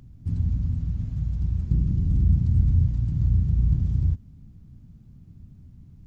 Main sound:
drums